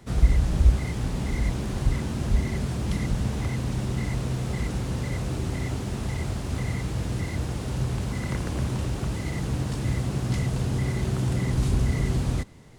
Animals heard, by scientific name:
Oecanthus fultoni